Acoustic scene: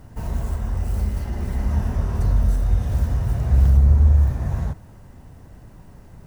car